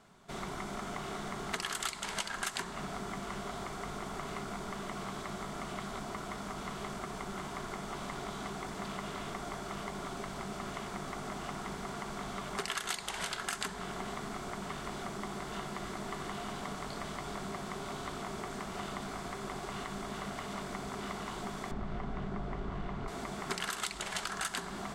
20100320.slide.projector
the fan and mechanical noises made by a slide projector, set to change slides at 10s intervals. Recorded at Centro Andaluz de Arte Contemporaneo, Seville (Spain). Olympus LS10 internal mics
photography, slide, field-recording, machine, mechanical, projector, monotony, automatism, art, boring